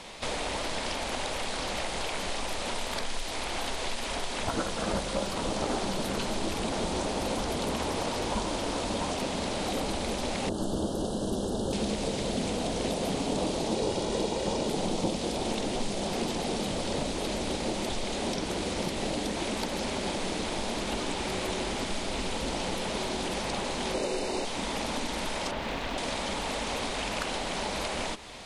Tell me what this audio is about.
AMBIENT - Rain - Soft Thunder (LOOP)
long loop of muffled Rainfall next to a house, deep rumbling and crackling thunder rolls across the sky.
Rain can be heard splattering on ashphalt and on tree leaves, as well as dripping from a drainpipe.
Somewhat muffled.
crackle, deep, drainpipe, field-recording, muffled, nature, outdoors, rain, rainfall, rumble, shower, sprinkle, weather